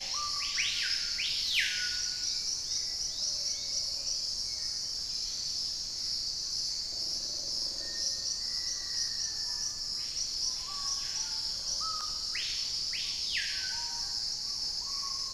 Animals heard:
Black-faced Antthrush, Black-tailed Trogon, Chestnut-winged Foliage-gleaner, Dusky-capped Greenlet, Hauxwell's Thrush, Plain-throated Antwren, Plumbeous Pigeon, Purple-throated Fruitcrow, Screaming Piha, unidentified bird